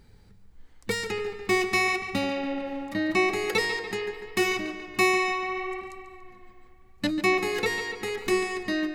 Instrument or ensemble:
acoustic guitar